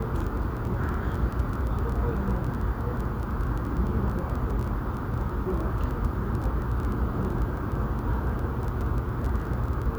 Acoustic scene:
residential area